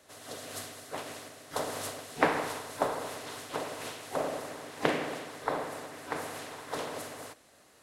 Steps in Empty Room on Concrete
Varying speed of footsteps on concrete in an empty room.
Room, Feet